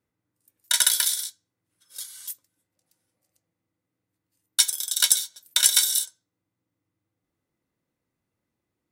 Jingeling coins, mono recording